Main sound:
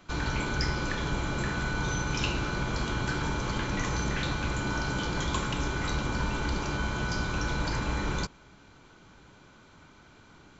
pump